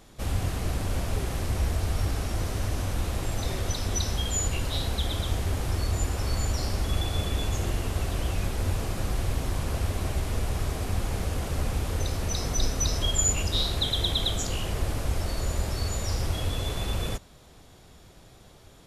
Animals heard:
Song Sparrow